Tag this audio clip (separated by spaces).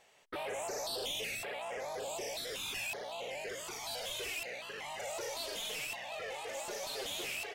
riff electronica soundscape synth